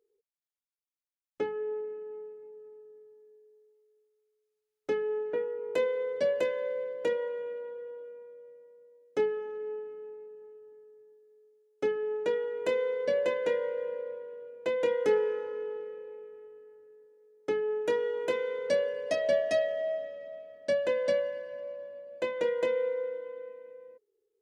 A bit of medieval various music that can be used for ambience in games or any other project.
Created by using a synthesizer and recorded with a Zoom H5. Edited with audacity.